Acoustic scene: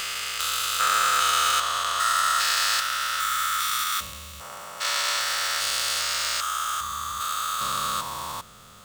restroom